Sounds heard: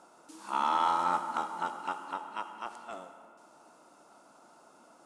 laughter, human voice